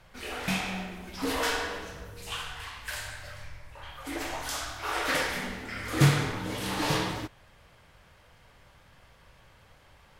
Recorded by H1 in the well (top)